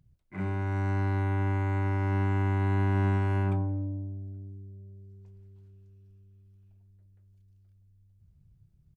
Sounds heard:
bowed string instrument, musical instrument, music